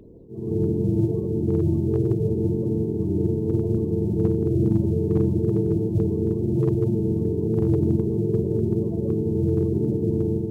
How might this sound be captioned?
pad gas03
yet another deep pad in best GAS manner.
ambient, gas